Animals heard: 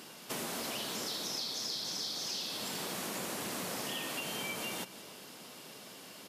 Hermit Thrush, Ovenbird, Red-eyed Vireo